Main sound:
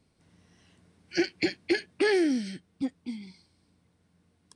throat clearing